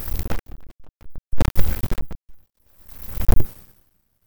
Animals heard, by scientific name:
Adenomera marmorata